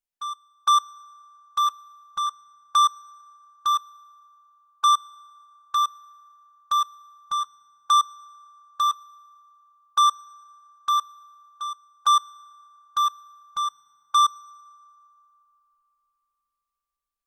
flat lining beeps
Hello I am an all around artist currently going to school for my Master's in Art Education. This is the first sound that I have created to represent the sounds of the heart monitor I was on due to seizures. Hope you like it.